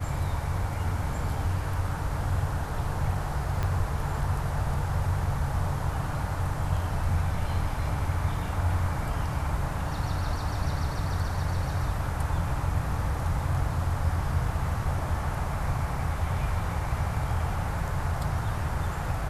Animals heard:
Black-capped Chickadee, Swamp Sparrow